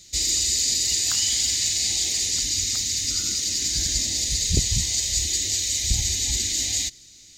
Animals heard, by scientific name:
Psaltoda claripennis